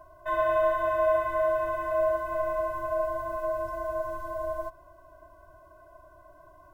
mixed bowls all
bowls, singing, overtones, ambient, Tibet, Tibetan